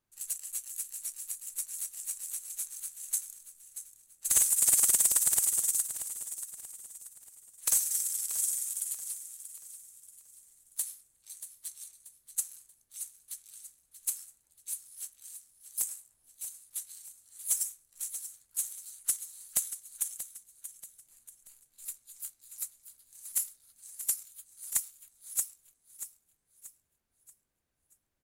Maracas - Multiple Variants
A few variants of maracas being shaken.
If this sounds is helpful, lmk in the comments :)